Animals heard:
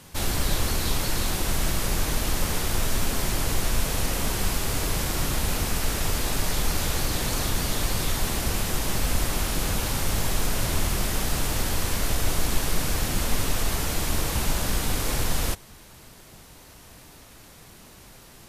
Ovenbird